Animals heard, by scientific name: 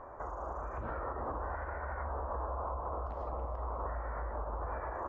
Tettigonia cantans